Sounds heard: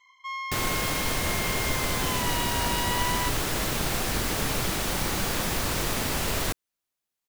wind instrument and woodwind instrument, musical instrument, music